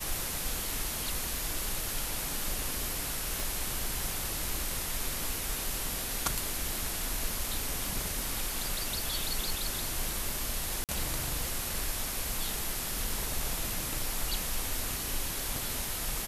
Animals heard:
Hawaii Amakihi, House Finch